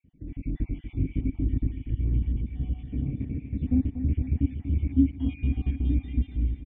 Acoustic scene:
bus